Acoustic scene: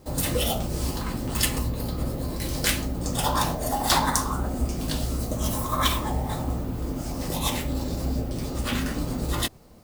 restroom